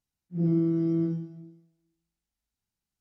tuba note4
game, games, sounds, video